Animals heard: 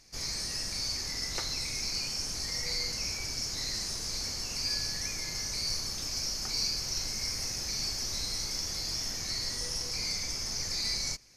Hauxwell's Thrush